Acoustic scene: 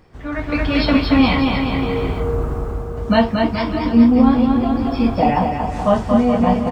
bus